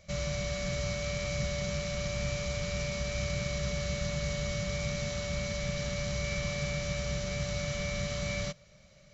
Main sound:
pump